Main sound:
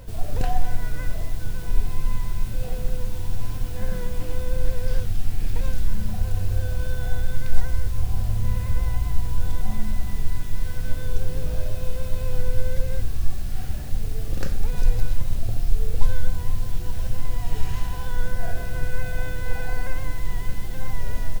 mosquito